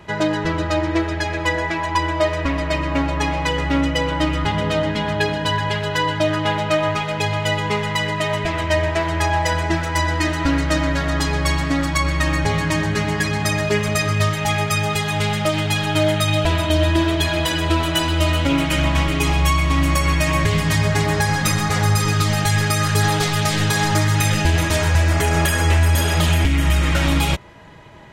Dramatic Uprising Pulse Ambience
Here is a super intense uprising pulsing ambience sound effect. Can be used for a wide variety of scenes for a piercingly intense atmosphere.
intense, atmosphere, terrifying, film, uprising, action, suspense, suspence, rise, ambience, sinister, up, drama, creepy, pulse, wild, growl, music, ambiance, dramatic, rising, horror, pulsing, thrill